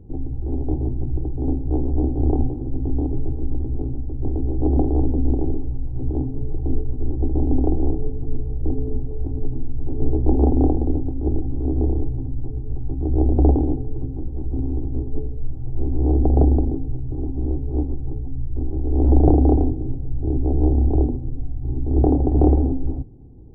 (GF) Grounding wire resonating in the wind, dramatic
Geofon was loosely attached to the grounding wire of a powerline post. The hum and noise comes from the intense wind that plays it in an oscillating manner.
Recorded on a MixPre6.
contact, geofon, noise, rumble, wind